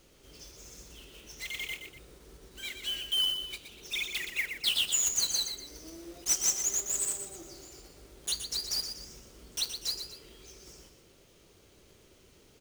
1128cows and songthrush
Valley in the Sauerland mountain region at nightfall, with songs of songthrushes and moowing cows in the background, sound of a brook. Vivanco EM35 on parabolic dish with preamp into Marantz PMD 671.
song, nature, field-recording, evening, forest, birds, cows, spring, thrush